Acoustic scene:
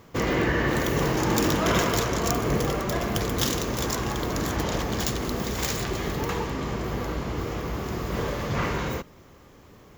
subway station